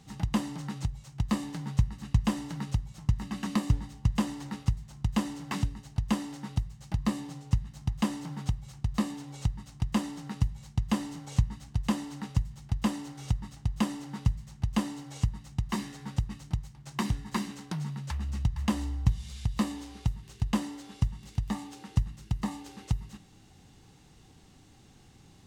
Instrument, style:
drum kit, rock